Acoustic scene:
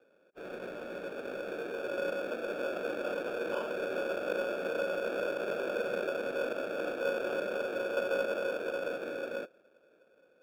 subway